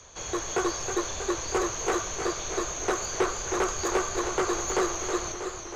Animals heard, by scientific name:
Adenomera marmorata, Boana faber